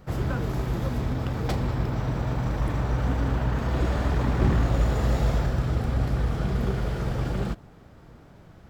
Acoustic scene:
street